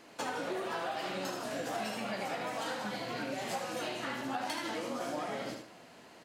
Thailand crowd int medium active young people Belgian tourists eating at roadside restaurant heavy walla, cutlery, and steps movement closer perspective +nearby passing traffic near end
field-recording, roadside, walla, restaurant